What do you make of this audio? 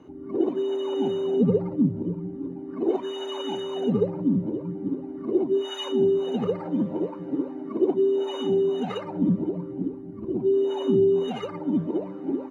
Synthetic Moan
Synthetic creature soundscape which sound as howling or moaning, a bit melancholic.
Created with Clavia Nord Modular
[note to self] Old Morpheus again (Clavia - VoiceHrip03)
creatures, melancholic, alien, synthetic, creature, electronic, howling, moaning